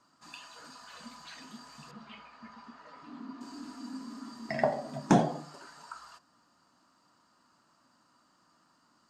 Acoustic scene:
restroom